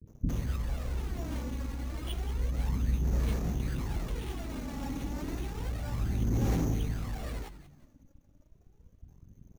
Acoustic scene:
subway